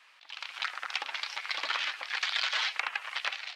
Freezing HZA
I needed the sound of something rapidly freezing (a la "Frozen"), so I mangled a field recording to that effect. Add some reverb for more chills!
chill, freeze, freezing, frost, frozen, ice, timelapse